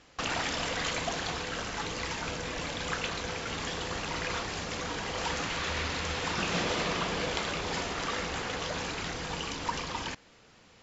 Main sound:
pump